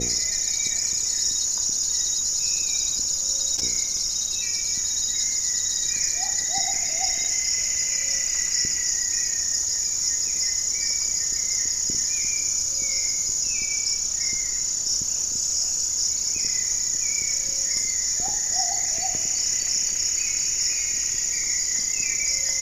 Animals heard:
Goeldi's Antbird, Gray-fronted Dove, Hauxwell's Thrush, Plumbeous Antbird, Plumbeous Pigeon, Rufous-fronted Antthrush